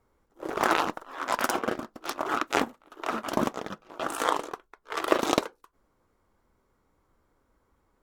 Balloon Scrunch Multiple 2
Recorded as part of a collection of sounds created by manipulating a balloon.
Ballon, Footstep, Leaf, Multiple, Rubber, Stretch